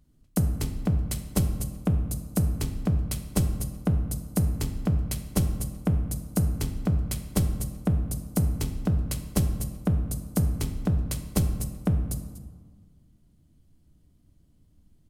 It was unbelievably: little needle star dance burned my heart. Op-z mix
alien, astro, cosmos, dance, dream, edm, effect, electro, electronic, fun, future, groovy, idm, laser, music, sci-fi, soundesign, soundtrack, space, spaceship, synth